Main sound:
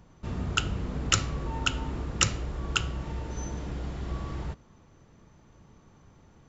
valve